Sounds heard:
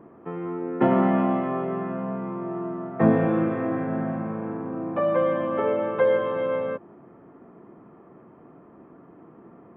keyboard (musical), musical instrument, music